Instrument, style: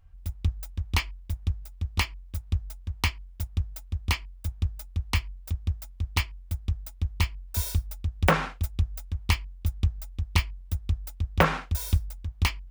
drum kit, rock